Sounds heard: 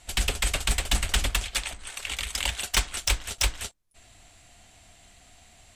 computer keyboard, typing, domestic sounds and home sounds